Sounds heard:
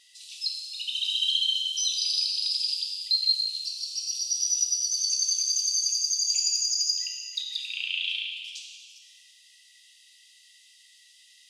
chirp and tweet, bird vocalization and bird call and bird song, bird, wild animals, animal